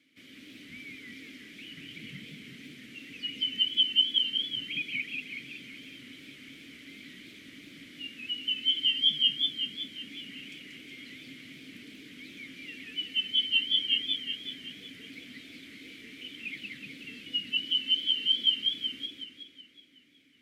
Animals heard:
Sulphur-breasted Bushshrike